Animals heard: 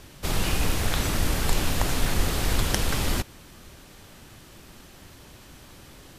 American Robin, Red-eyed Vireo